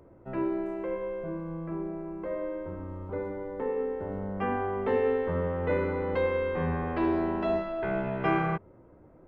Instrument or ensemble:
solo piano